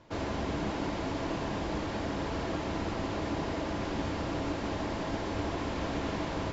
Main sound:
fan